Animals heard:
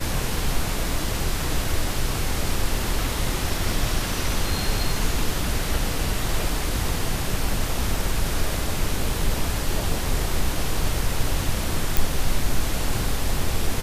Black-throated Green Warbler